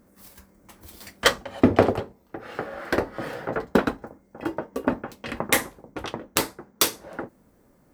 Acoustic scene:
kitchen